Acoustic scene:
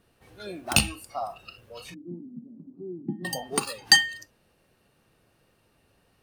restaurant